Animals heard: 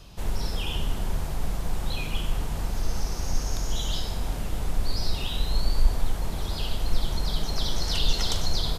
Eastern Wood pewee, Northern Parula, Ovenbird, Red-eyed Vireo